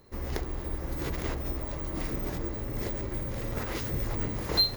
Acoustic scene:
bus